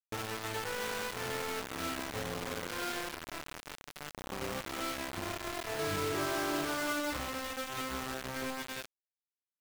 This is one of the musical motifs that I composed on the theme of fairy tales of the Magic Land. This is just a musical score, I used the standard MuseScore3 soundbank to play notes. If you are interested, in my free time I can work on a complete music track, independent projects are welcome. To do this, just send me a message.